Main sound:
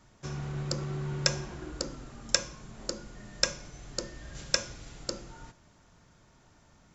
valve